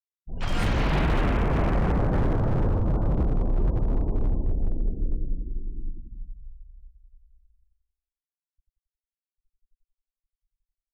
Slow motion gun shot with audible sound of metal mechanism.
Better suits for an old gun with matchlock.